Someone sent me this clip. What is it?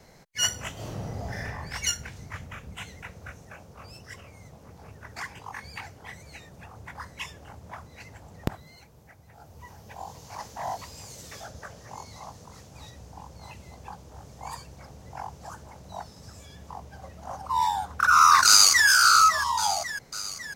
Australian Magpie
Magpie family group singing/calling in the morning in Kings Park Perth Western Australia. Magpies call in family groups to locate each other, acert dominance and too defend their territory.
Bird, Sounds, Magpie, Song, Field-recording, Call, Australian, Chorus, Morning